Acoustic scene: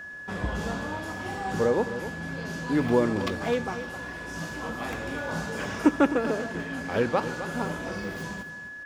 cafe